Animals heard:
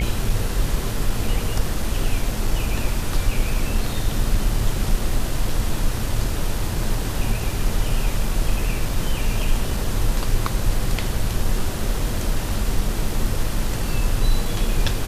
American Robin, Hermit Thrush